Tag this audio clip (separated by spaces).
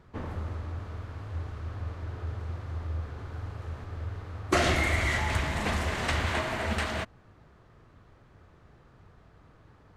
Field-Recording Ovi Tehosteet Finnish-Broadcasting-Company Soundfx Halli Garage Parkkihalli Yle Door Finland Parking-garage Automaattiovi Suomi Liukua Yleisradio Parking Automatic-door Sliding